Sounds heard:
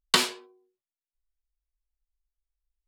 snare drum, drum, percussion, musical instrument, music